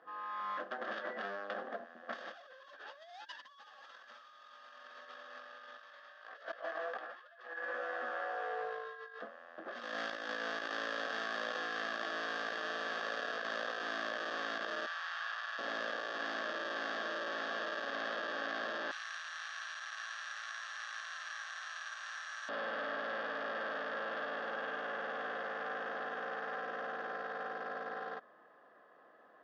Electric Guitar chords going through a "Honeytone" miniamp with the gain and overdrive all the way up. Seek eeeeeeelectricityyyyyy.